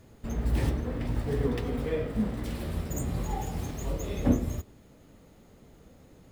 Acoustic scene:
elevator